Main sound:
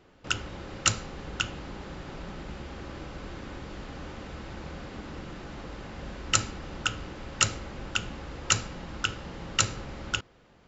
valve